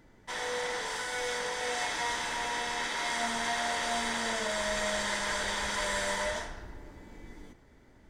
This was captured in our backyard. Cutted from longer recording that I recorded. Don't know where the sound come from. Recorded with Zoom h1n.